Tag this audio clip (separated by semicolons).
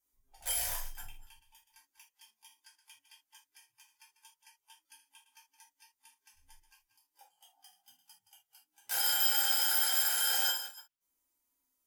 kitchen; OWI; timer